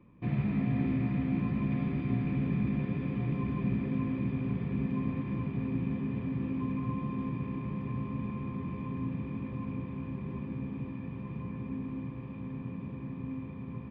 Electrical server sounds recorded and sampled from field recording. Mastered and edited through DAW software, Logic Pro X. Theme: Sci-fi, horror, ambient, scary, dark, drone, metallic and futuristic.
Industrial: Electric server, noise. Sizzle, machine, machine gear, mechanics, reverb, large room, scary. These sounds were sampled, recorded and mastered through the digital audio workstation (DAW), ‘Logic Pro X’. This pack is a collection of ambient sounds stylised on an industrial soundscape. Sampling equipment is a ‘HTC Desire’ (phone).